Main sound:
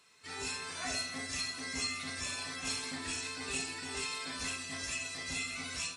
violin